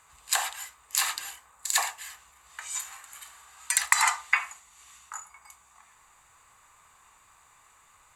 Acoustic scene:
kitchen